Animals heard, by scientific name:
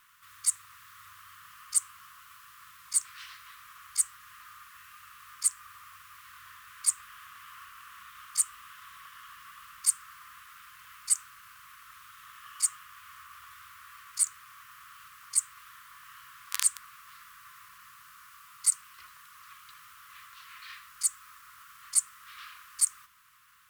Eupholidoptera megastyla